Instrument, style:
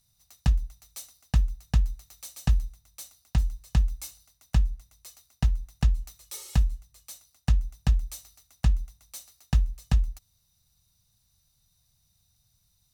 drum kit, funk